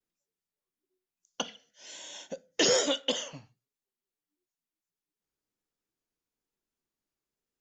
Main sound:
cough